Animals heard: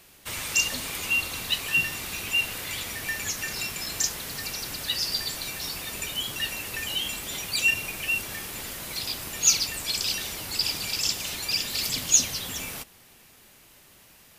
White-browed Sparrow-Weaver